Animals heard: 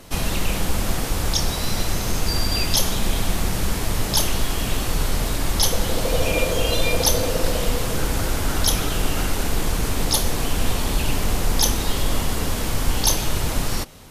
Black-throated Green Warbler, Hermit Thrush, Pileated Woodpecker, Red-eyed Vireo, Unknown Mammal